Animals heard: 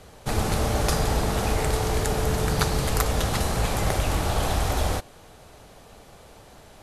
unidentified bird